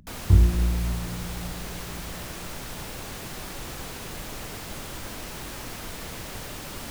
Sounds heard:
bowed string instrument, musical instrument, music